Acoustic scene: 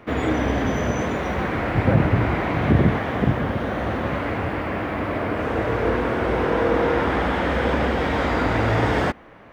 street